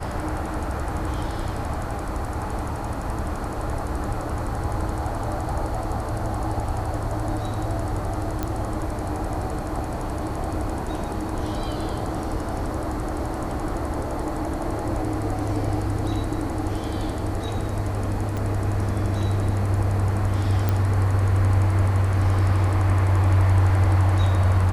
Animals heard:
American Robin, Gray Catbird